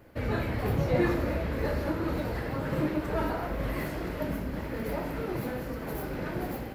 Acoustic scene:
subway station